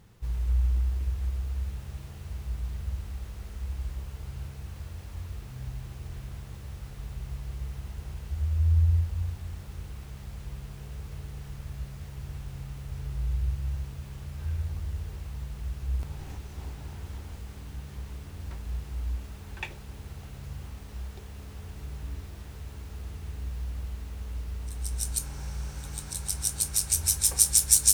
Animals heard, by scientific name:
Chorthippus vagans